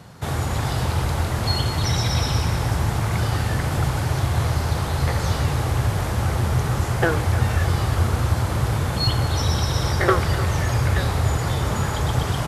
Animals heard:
Blue Jay, Eastern Towhee, Song Sparrow